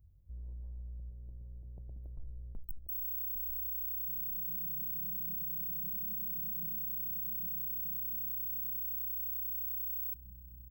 tv contact
Turning on a TV while a contact mic was taped to the screen. There is a lot of hum I think because there was power already in the TV, which was on standby. Once the TV was turned on, I turned down the volume all the way, which strangely resulted in the very loud noise at the end.